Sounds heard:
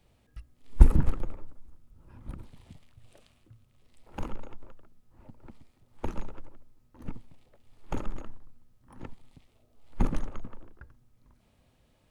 thump and thud